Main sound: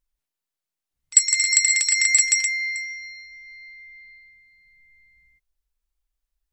bell